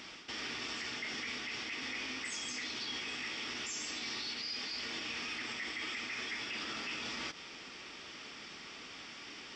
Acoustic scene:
park